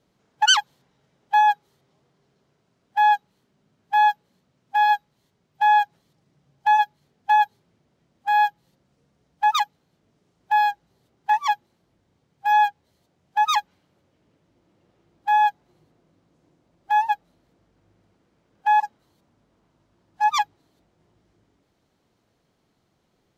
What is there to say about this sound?
TESIS PROJECT-T020 Tr1Trompeta bicicleta #2
tromp, city, bocina, field-recording, urban, town